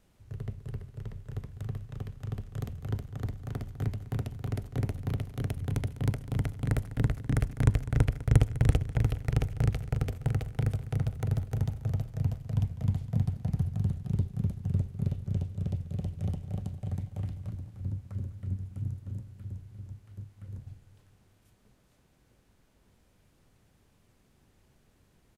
Galloping Fingers
Fourfinger galloping on tabletop